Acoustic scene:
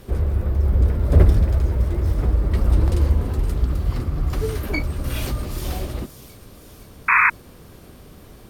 bus